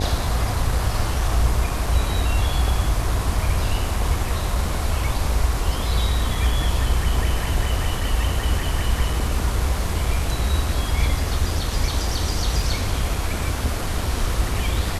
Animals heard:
Black-capped Chickadee, Northern Cardinal, Ovenbird